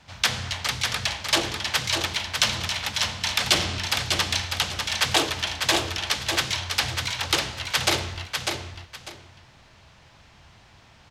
Action Percussion Ensemble Inspired from The Video Game "Tom Clancy's The Division".